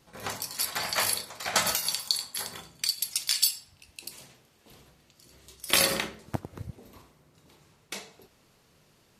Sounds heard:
door open close, footsteps, keychain, light switch